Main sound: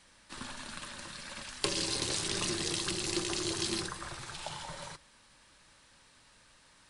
drip